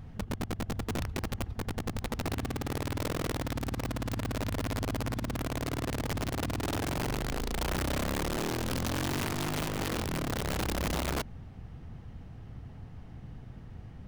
single cylinder moto engine
Pack of sound test signals that was
generated with Audacity